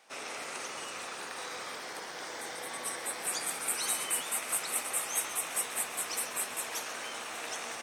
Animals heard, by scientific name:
Yoyetta celis